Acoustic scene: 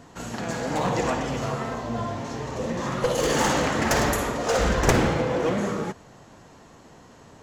cafe